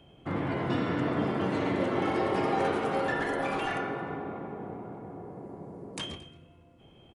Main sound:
piano